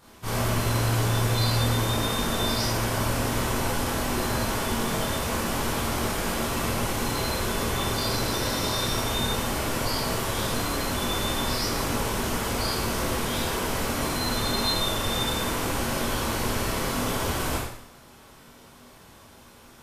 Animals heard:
Dusky Flycatcher, MacGillivray's Warbler, Mountain Chickadee